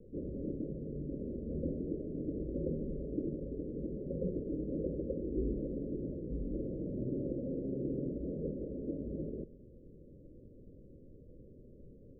iPhone recording of coins deposited in German bank machine.